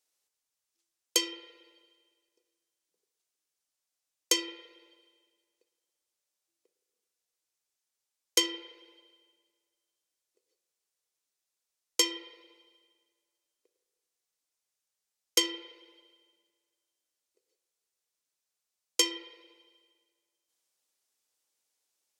Rubberband hitting can
Rubber band hitting a can to recreate a pluck or instrument sound
pluck, rubberband, OWI